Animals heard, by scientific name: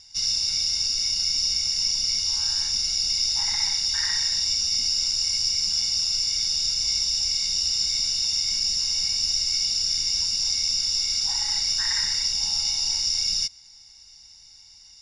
Boana albopunctata